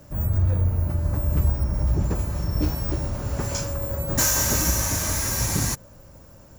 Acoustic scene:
bus